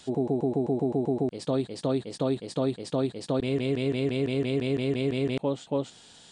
04-rapping.single
mix, syllable, male, spanish, experimental, voice, rapping, random, rhythm